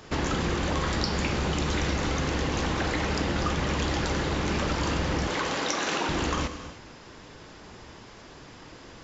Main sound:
pump